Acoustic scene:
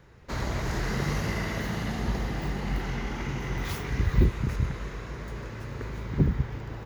residential area